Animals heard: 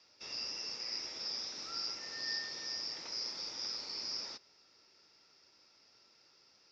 Gray Antbird, Little Tinamou, Thrush-like Wren, White-throated Toucan